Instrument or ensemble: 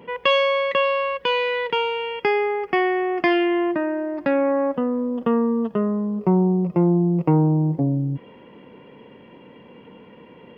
electric guitar